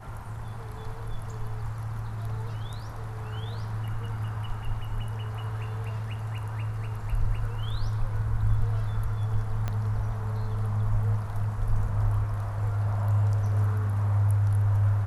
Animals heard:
Canada Goose, Northern Cardinal, Song Sparrow